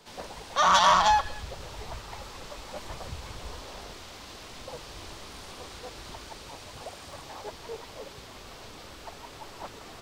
goose in the pond
Place: Bereske, Tatarstan, Russan Federaton.
Date: August 2012.
village, field-recording, nature